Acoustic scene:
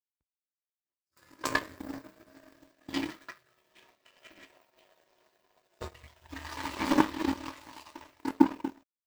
restroom